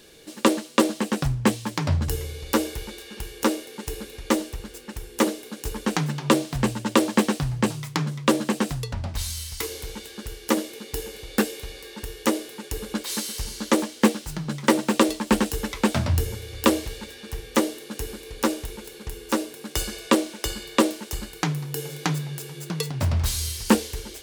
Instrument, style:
drum kit, rock